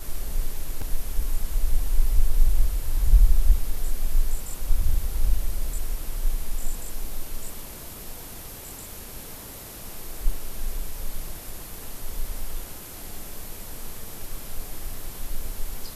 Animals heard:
White-crowned Sparrow